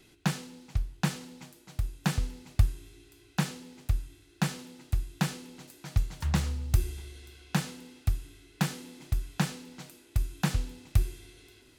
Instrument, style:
drum kit, funk